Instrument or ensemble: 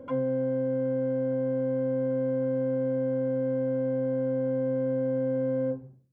renaissance organ